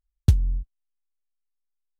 kick atomize 01
kick drum we made in fl studio on the BassDrum module. we're actually new to this module and its one of the best we've ever used to create specifically kick drums.